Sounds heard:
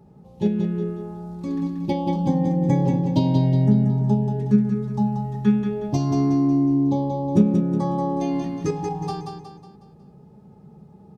guitar, plucked string instrument, musical instrument, music